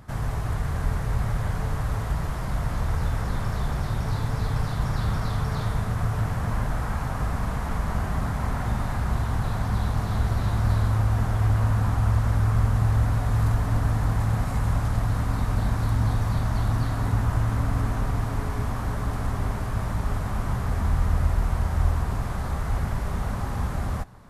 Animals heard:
Ovenbird